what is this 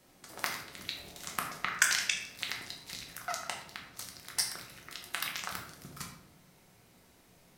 sticky textures (alien new born)
Some weird sticky noises made with my mouth.